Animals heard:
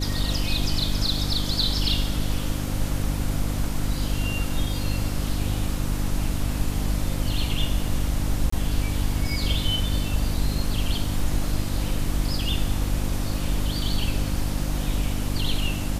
Hermit Thrush, Ovenbird, Red-eyed Vireo